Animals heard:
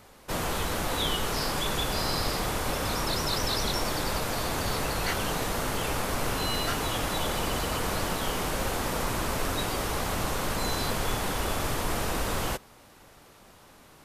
Common Raven, MacGillivray's Warbler, Mountain Chickadee